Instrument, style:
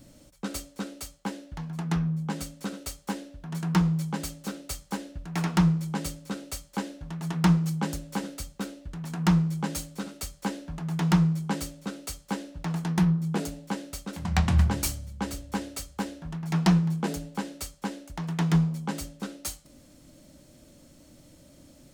drum kit, latin